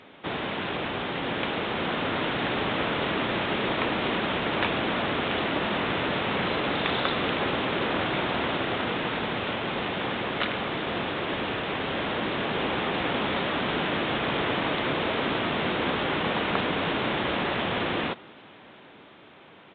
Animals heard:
Black-throated Blue Warbler